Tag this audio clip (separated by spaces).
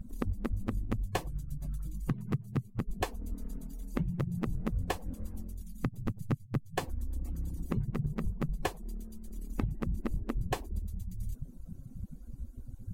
128-bpm electronic grey industrial loop sad morning music rhythmic